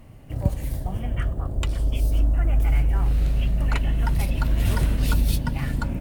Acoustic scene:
car